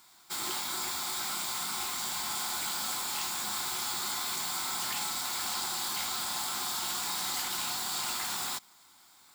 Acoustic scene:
restroom